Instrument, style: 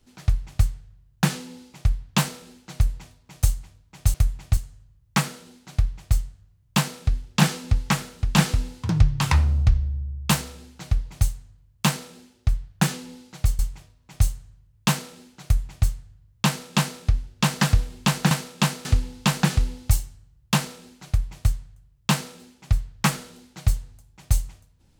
drum kit, hiphop